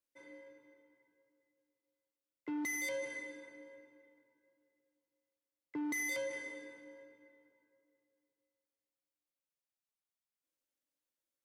Future Alarm
Alarm SFX.
Created with Max For Cats Pallas.
Added some space with reverb.
Created just for fun.
Hope u like it.
future, Synthesis, war, disaster, sos, alert, Alarm